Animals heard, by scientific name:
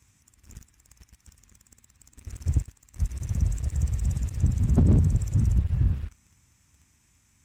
Omocestus viridulus